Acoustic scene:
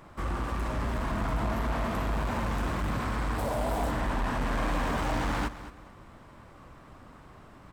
street